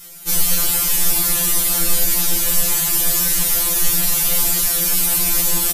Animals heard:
Black-throated Green Warbler